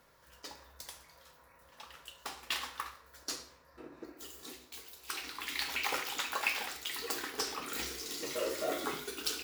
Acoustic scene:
restroom